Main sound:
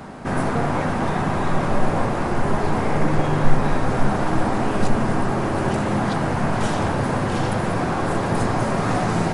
bus